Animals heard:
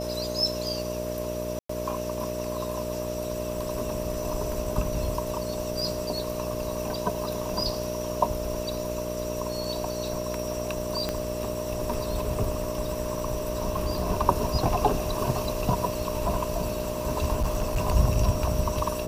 Cinnamon-chested Bee-eater